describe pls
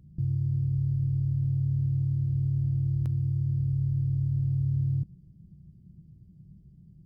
Created using spectral freezing max patch. Some may have pops and clicks or audible looping but shouldn't be hard to fix.
Soundscape, Still, Atmospheric, Sound-Effect, Background, Perpetual, Freeze, Everlasting